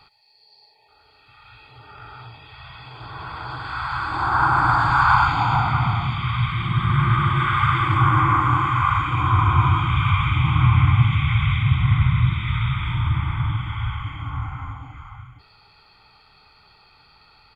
Ghostly screams and voices passing by.
creepy, scary, unearthly, voices